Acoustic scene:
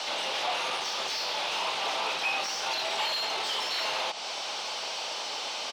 restaurant